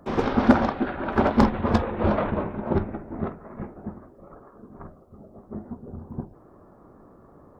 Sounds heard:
thunder, thunderstorm